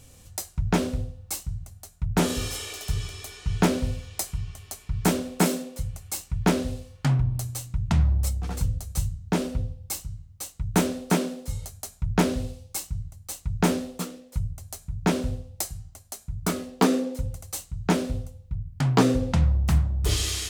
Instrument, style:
drum kit, neworleans